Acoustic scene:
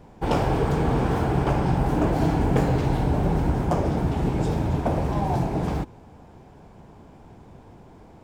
subway station